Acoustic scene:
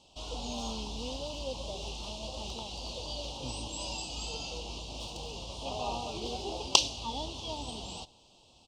park